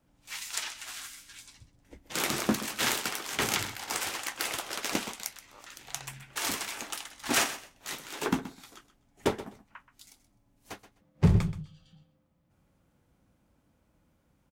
rummage drawers papers books
Someone rummaging through drawers and papers, looking for something.
Recorded with a Blue Yeti mic, using Audacity.